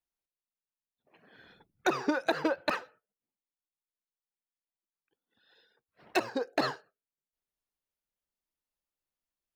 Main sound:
cough